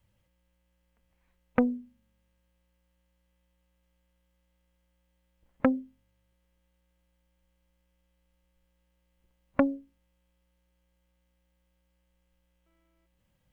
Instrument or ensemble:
electric guitar